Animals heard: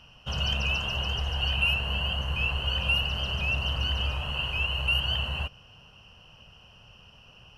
Swamp Sparrow